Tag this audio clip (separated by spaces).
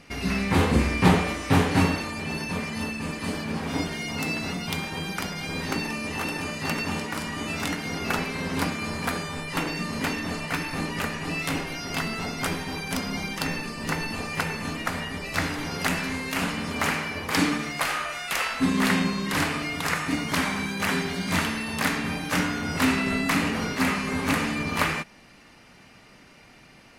old live medieval music